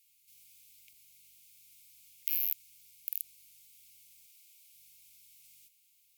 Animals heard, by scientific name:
Isophya tosevski